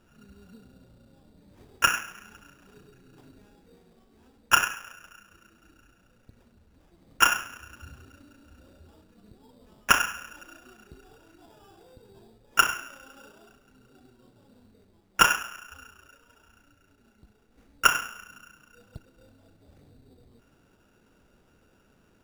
Echo in a Buddhist temple
Yakushi-dō Hall is in a Buddhist temple located in Nikko (Japan) where there is a big painting of a dragon on the ceiling. A monk strikes two wood blocks to demonstrate the peculiar echoe in the hall. It is said that sounds like the cry of a dragon.
Echo, Japan, Nikko, Temple, Wood